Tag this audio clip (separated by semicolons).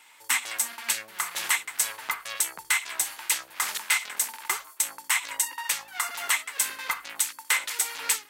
bass; beat; dance; drum; electro; hard; loop; techno; trance